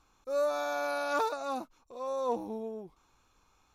facet jeczy - guy moans 01
guy moans, mic - studio projects b1
groan, groans, undead